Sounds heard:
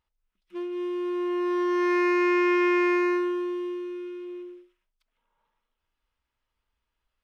wind instrument and woodwind instrument, musical instrument, music